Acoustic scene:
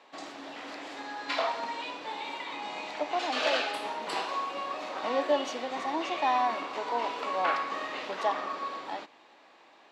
cafe